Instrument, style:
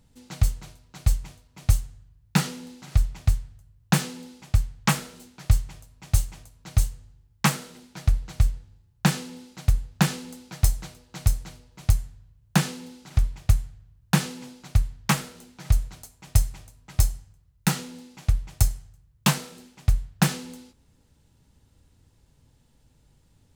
drum kit, hiphop